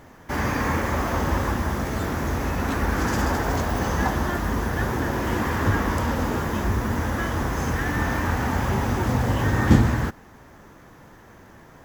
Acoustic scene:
street